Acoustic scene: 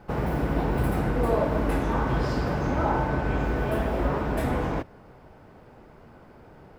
subway station